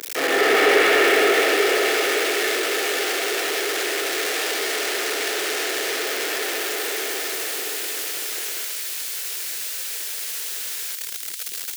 terror scary suspiro whisper
Creeppy sound I made with my voice and some free VSTs
creepy, thrill, phantom, suspense, anxious, spooky, terrifying, terror, background-sound, Gothic, dramatic, sinister, atmos, weird